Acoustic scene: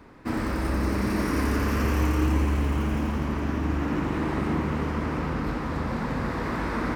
street